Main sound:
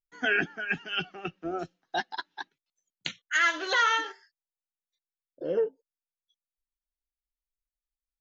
cough